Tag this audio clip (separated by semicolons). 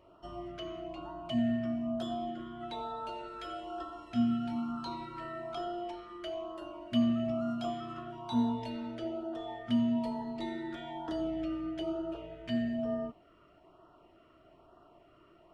ceramics; Street; percussive; instrument; music; Indonesian; percussion; field-recording; jar